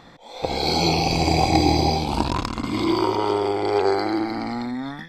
5 seconds of a deep, hissing and gasping, monster groan is this file.
zombie, gross, groan